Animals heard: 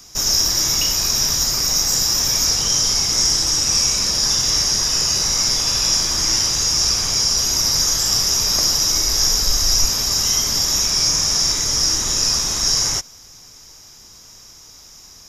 Hauxwell's Thrush